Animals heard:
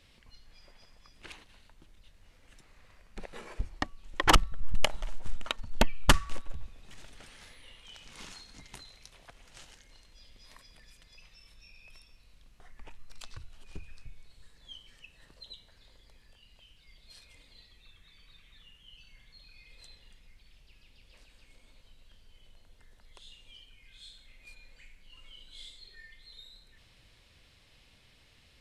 Apapane, Hawaii Akepa, Iiwi